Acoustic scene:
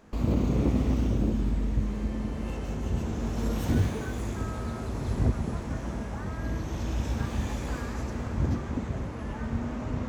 street